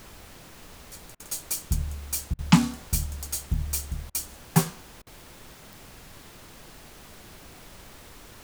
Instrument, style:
drum kit, hiphop